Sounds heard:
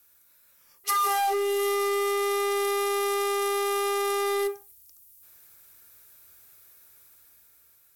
wind instrument and woodwind instrument, musical instrument, music